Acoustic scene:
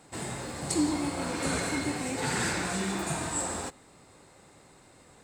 subway station